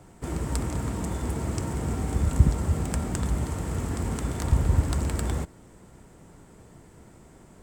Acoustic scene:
residential area